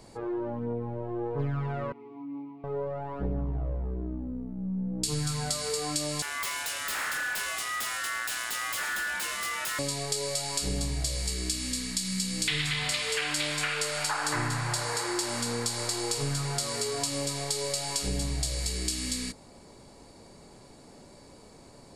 strange music for some type of background that is anxious or suspenseful and weird. Made in fruity loops
backdrop, background, music, soundscape, suspenseful, weird